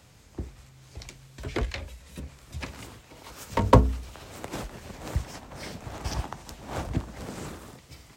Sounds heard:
footsteps, wardrobe drawer open close